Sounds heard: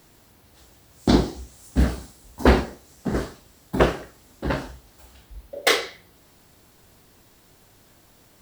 footsteps, light switch